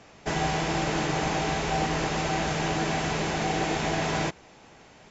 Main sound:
fan